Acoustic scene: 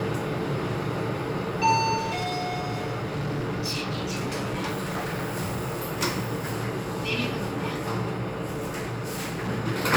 elevator